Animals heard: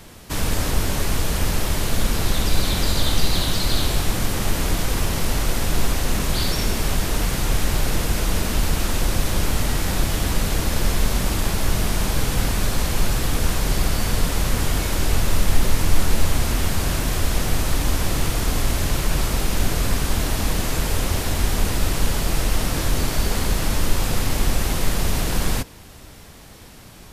Acadian Flycatcher, Black-throated Green Warbler, Ovenbird